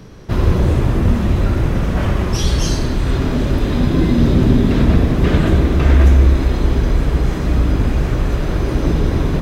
Ambience Residential
Ambiente, Birds, OutDoor, Residential